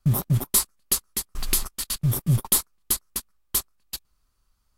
Beatbox 01 Loop 07 Complex@120bpm
Beatboxing recorded with a cheap webmic in Ableton Live and edited with Audacity.
The webmic was so noisy and was picking up he sounds from the laptop fan that I decided to use a noise gate.
A fairly complex beatbox rhythm. You will notice that there is a point where the noise gate opened ahead of the beat and some noise passes through. I think that actually adds character to the beat. Of course, you can remove that out with a sound editor, if you don't like it.